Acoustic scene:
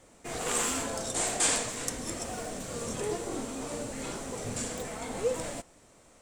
restaurant